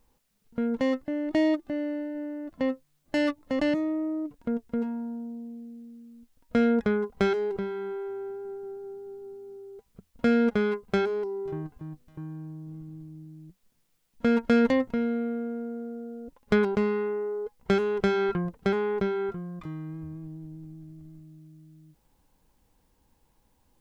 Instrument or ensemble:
acoustic guitar